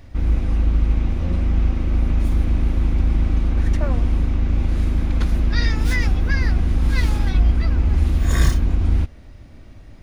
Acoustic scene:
car